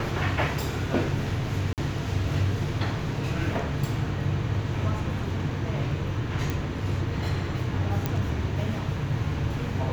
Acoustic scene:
restaurant